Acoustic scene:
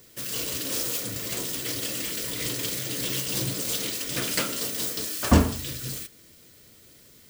kitchen